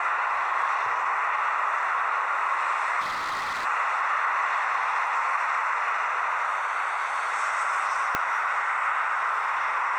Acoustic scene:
street